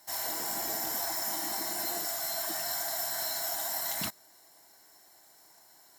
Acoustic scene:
restroom